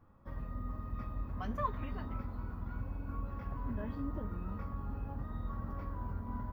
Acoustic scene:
car